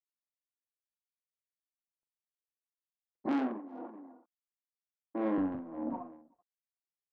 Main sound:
sigh